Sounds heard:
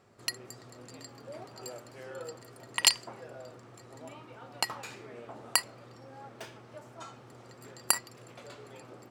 chink and clink, glass